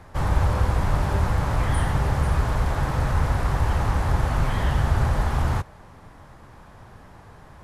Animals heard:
Veery, unidentified bird